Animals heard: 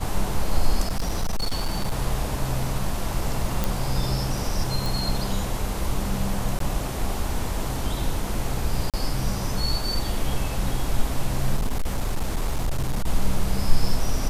Black-throated Green Warbler, Blue-headed Vireo, Hermit Thrush